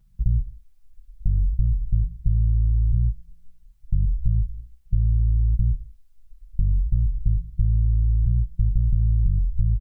Zulu 90 C Dub Bassline
Roots rasta reggae
rasta, Roots, reggae